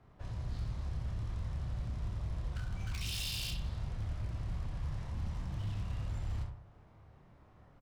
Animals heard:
Red-winged Blackbird